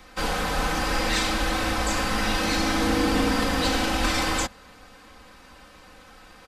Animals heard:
Crimson-fronted Parakeet, Rufous-capped Warbler